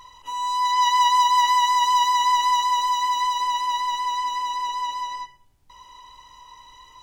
violin arco vib B4
violin arco vibrato
vibrato, violin